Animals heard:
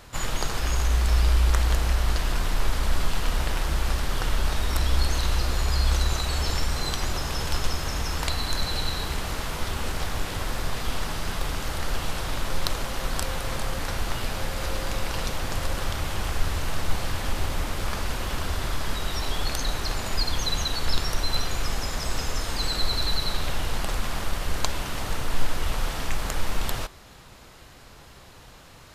Blackburnian Warbler, Brown Creeper, Winter Wren